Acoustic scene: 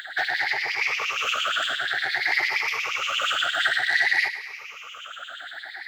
street